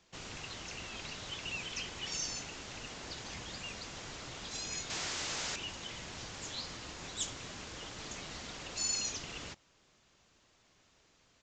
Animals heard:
Gray-backed Camaroptera, Speckled Mousebird